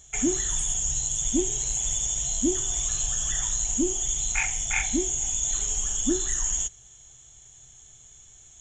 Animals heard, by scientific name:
Leptodactylus labyrinthicus, Scinax fuscovarius